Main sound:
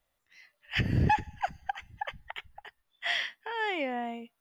laughter